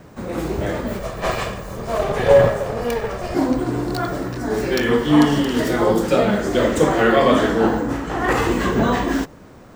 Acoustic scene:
cafe